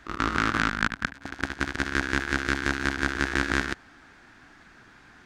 grainulated awesomeness
awesome synth fart i made with granuizing a bass sound
grains, granular, bass, synth, evolving, morhing, fart